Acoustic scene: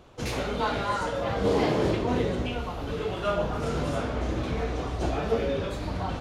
cafe